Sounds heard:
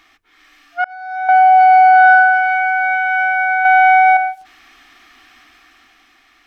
wind instrument and woodwind instrument, musical instrument, music